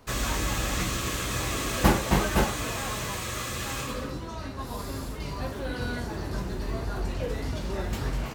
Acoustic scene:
cafe